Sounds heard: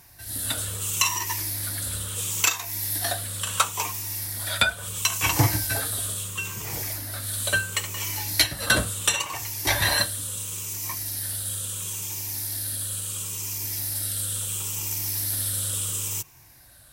cutlery dishes, microwave, running water